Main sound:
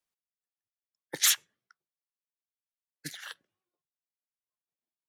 sneeze